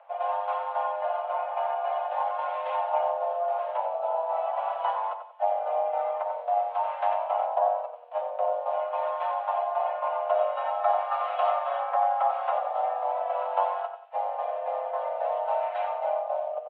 Some Keys
Nice little loop made with Serum
130-bpm, beat, cleaner, container, drum, future, garbage, groovy, hoover, house, improvised, Keys, loop, percs, percussion-loop, pipe, quantized, rhythm, rubbish, sandyrb, saw, tune, vacuum